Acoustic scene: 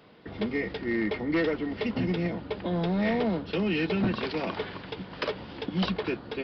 car